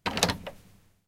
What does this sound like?
locking a door 03
The sound of locking my bathroom door. Therefore it`s a simple key and lock.
lock, stereo, closing-door, bathroom-door, unlock, door, locking-door, unlocking-door, field-recording, locking